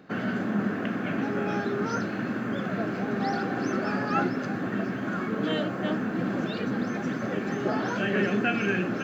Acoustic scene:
residential area